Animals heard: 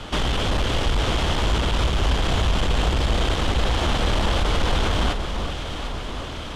Golden-crowned Kinglet